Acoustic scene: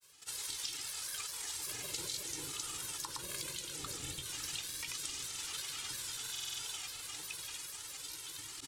restroom